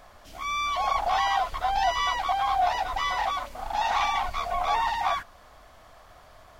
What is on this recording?
A flock of Gray Cranes (Common Crane) arrived on the field at dawn.
Russia, Taldom, September 2014.
DPA 4060 Stereo Pair, Sonosax SX-R4
Gently denoising and compression applied.